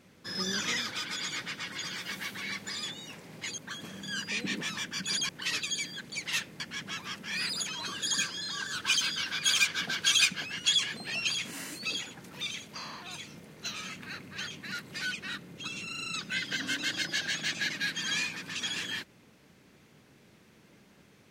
20160302 14.bird.colony
Bird screechings near a colony of Phalacrocorax magellanicus + Sea Lion growling (0:17) + some talk and breaking waves. Recorded near an island on Beagle Channel near Ushuaia (Tierra del Fuego, Argentina) using Soundman OKM capsules into FEL Microphone Amplifier BMA2, PCM-M10 recorder.